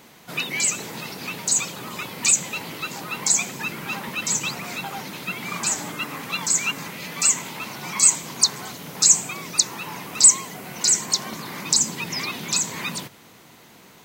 black winged stilts calls and chirps from other birds